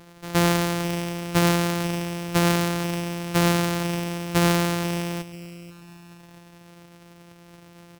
bells.ringing church close
church bell, close, and weak noise of the ringing mechanism. Recorded with an Audio-Technica ATR55 telemike/ campana de iglesia, cercana, y rebote del mecanismo de golpeo de la campana. Grabado con un AudioTechnica ATR55
bells, city, field-recording, sevilla, south-spain, street-noise